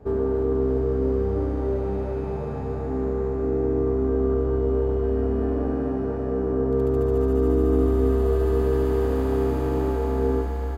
11 ca pads
deep sounding suspense
ambience, atmos, atmosphere, atmospheric, background-sound, horror, intro, music, score, soundscape, suspense, white-noise